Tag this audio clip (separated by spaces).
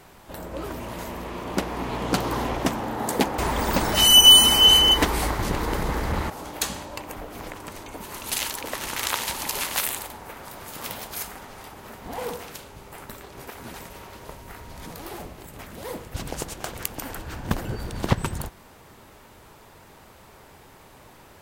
belgium cityrings ghent sonicpostcards wispelberg